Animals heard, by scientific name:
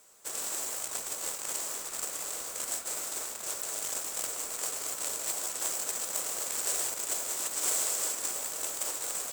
Platycleis albopunctata